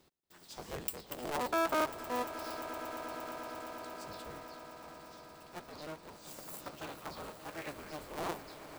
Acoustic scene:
restaurant